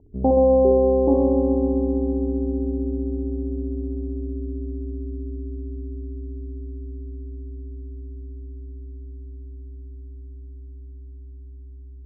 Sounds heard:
piano, keyboard (musical), musical instrument, music